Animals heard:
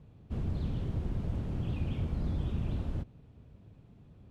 Blue-headed Vireo, Red-eyed Vireo